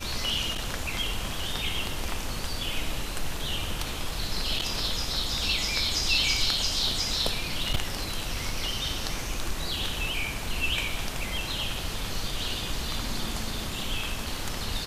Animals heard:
American Robin, Black-throated Blue Warbler, Ovenbird, Red-eyed Vireo